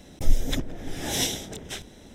Power up sound for space ship waste systems. Created for a game built in the IDGA 48 hour game making competition. The effect is based around a reversed sample of a car door strut recorded using a pair of Behringer C2's and a Rode NT2g into a PMD660.